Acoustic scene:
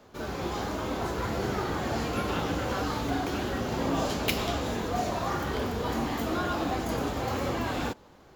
restaurant